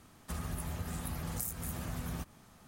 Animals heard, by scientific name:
Chorthippus brunneus